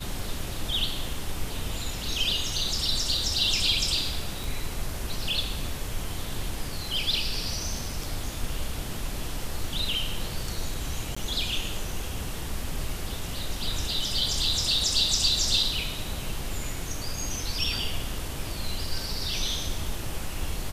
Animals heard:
Black-and-white Warbler, Black-throated Blue Warbler, Brown Creeper, Eastern Wood pewee, Ovenbird, Red-eyed Vireo